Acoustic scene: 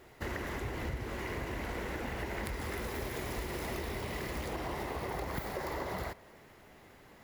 park